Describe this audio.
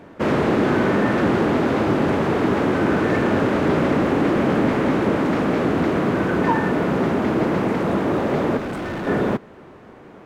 cr dry forest morning 03
An ambient field recording of a lower elevation dry forest near Monteverde Costa Rica.
Recorded with a pair of AT4021 mics into a modified Marantz PMD661 and edited with Reason.